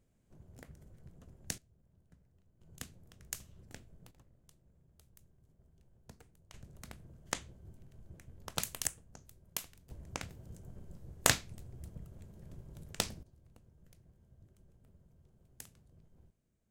Another recording of our fireplace. AT3031 microphones into FR-2LE (Oade) recorder.
field-recording, fire, fireplace, flames